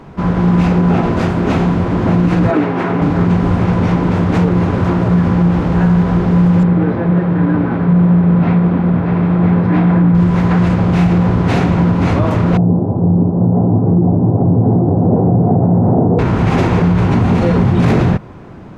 Riding the Green Line T from Kenmore to Copley.Recorded using 2 omni's spaced 1 foot apart.
mbta, subway, t, stereo, field-recording, train, boston